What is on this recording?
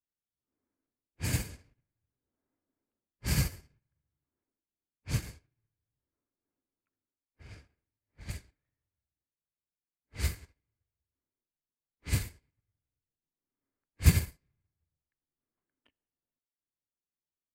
One of the "Bull" sounds I used in one play in my theatre.
Bull breathing heavily.
bull, breathing, breath, monster